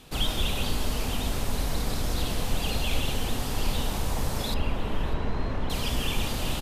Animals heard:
Eastern Wood pewee, Red-eyed Vireo